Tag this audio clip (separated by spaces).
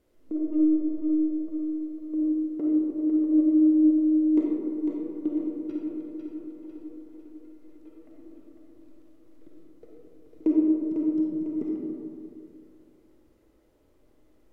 meditation experimental noise creepy flute mellow scary feedback